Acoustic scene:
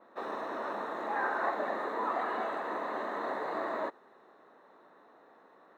street